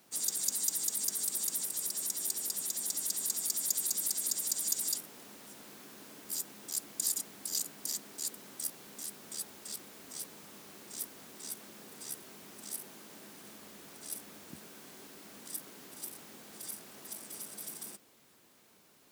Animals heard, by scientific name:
Chorthippus apricarius